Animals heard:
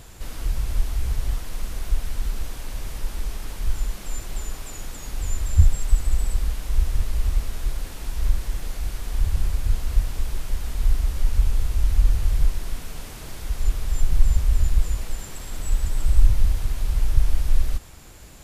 Golden-crowned Kinglet